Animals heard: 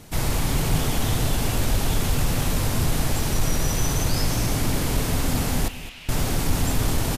Black-throated Green Warbler, Purple Finch